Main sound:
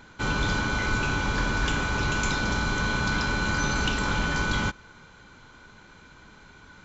pump